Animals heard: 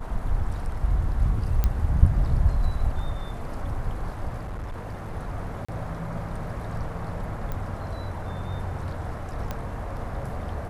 Black-capped Chickadee